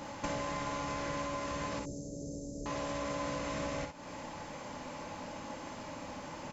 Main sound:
fan